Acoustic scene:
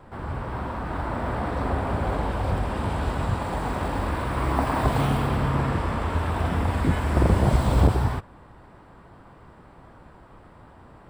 street